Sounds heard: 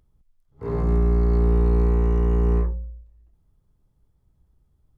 bowed string instrument, musical instrument, music